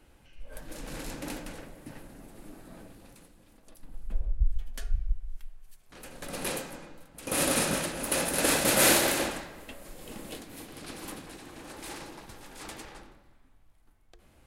Metal Door Opening
Large metal door in theatre being opened.